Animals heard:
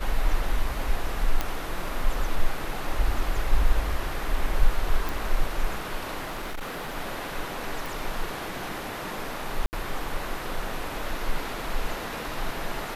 American Pipit